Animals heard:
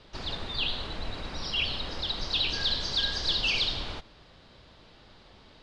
Dark-eyed Junco, Ovenbird, Red-eyed Vireo